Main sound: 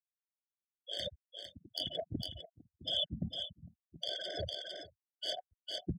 throat clearing